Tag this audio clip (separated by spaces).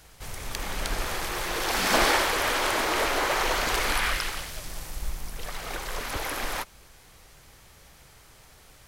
Coral field-recording fitzroy-island great-barrier-reef Queensland waves